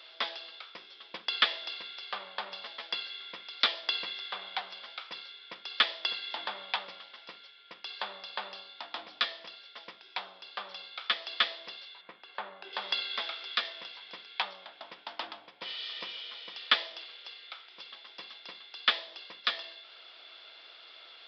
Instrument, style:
drum kit, afrocuban